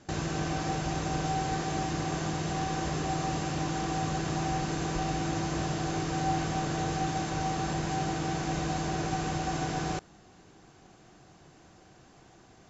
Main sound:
fan